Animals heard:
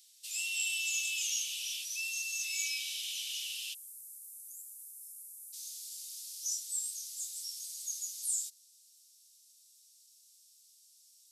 Chestnut-capped Brushfinch, Yellow-headed Caracara